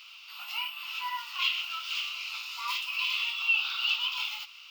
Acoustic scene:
elevator